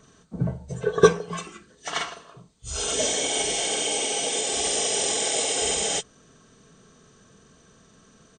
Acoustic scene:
restroom